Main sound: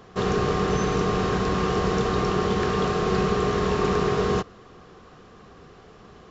pump